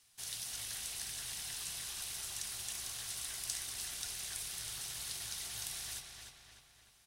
stall shower
A shower... start to finish
SonyMD (MZ-N707)
shower, splash, water